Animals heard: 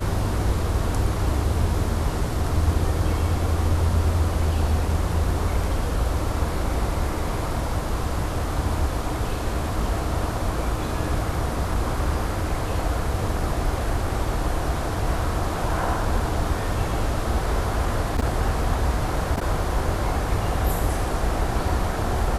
Wood Thrush